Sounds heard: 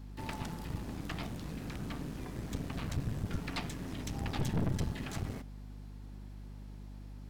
wind, boat and water vehicle, vehicle